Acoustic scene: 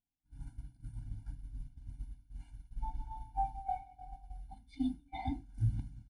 elevator